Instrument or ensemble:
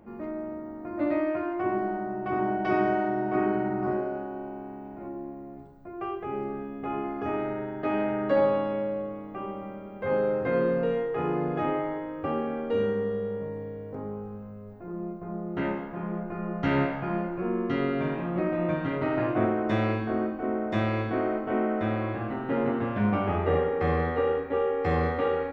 solo piano